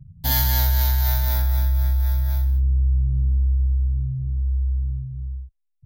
Alien Alarm: 110 BPM C2 note, strange sounding alarm. Absynth 5 sampled into Ableton, compression using PSP Compressor2 and PSP Warmer. Random presets, and very little other effects used, mostly so this sample can be re-sampled. Crazy sounds.
110, acid, atmospheric, bounce, bpm, club, dance, dark, effect, electro, electronic, glitch, glitch-hop, hardcore, house, noise, pad, porn-core, processed, rave, resonance, sci-fi, sound, synth, synthesizer, techno, trance